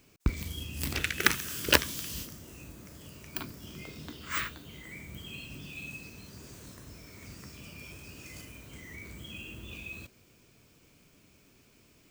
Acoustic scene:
park